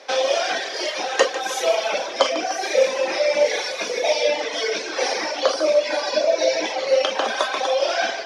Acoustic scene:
restaurant